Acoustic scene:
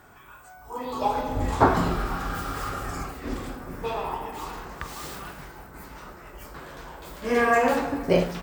elevator